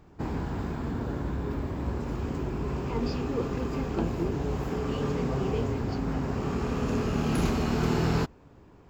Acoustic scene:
street